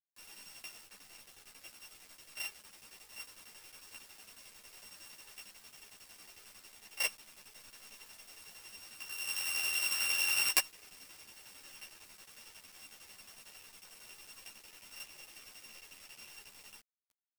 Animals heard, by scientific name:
Pholidoptera femorata